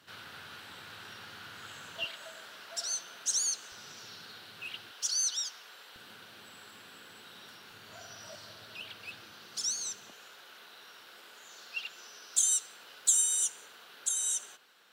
blue-gray gnatcatcher
A blue-grey gnatcatcher in my backyard this evening.
Alabama, animals, bird, birding, birds, birdsong, Blue-gray, blue-grey, close, direct, evening, field-recording, forest, gnatcatcher, high, nature, pitch, recordist, singing, small, spring, summer, tiny, USA, very, vocal, vocalizing